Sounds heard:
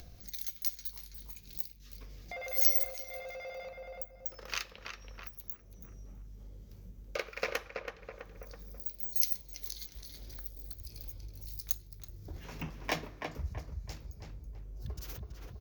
bell ringing, keychain, wardrobe drawer open close